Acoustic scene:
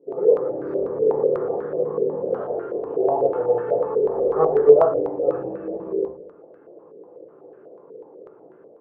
car